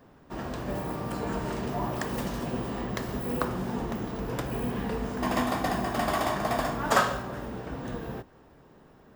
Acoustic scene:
cafe